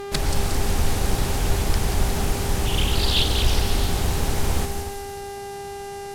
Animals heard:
Hermit Thrush